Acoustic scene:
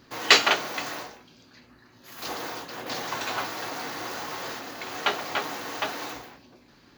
kitchen